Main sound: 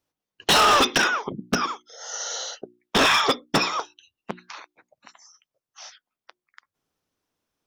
cough